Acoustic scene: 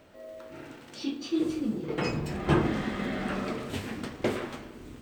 elevator